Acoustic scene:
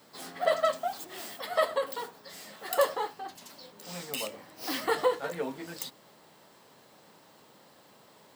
restaurant